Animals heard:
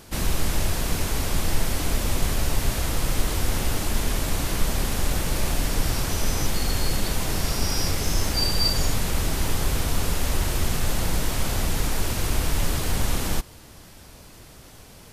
Black-throated Green Warbler